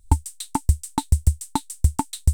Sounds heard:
drum kit, percussion, musical instrument, music